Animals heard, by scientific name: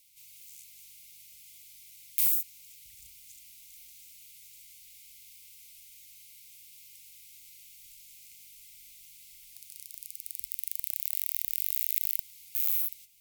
Isophya speciosa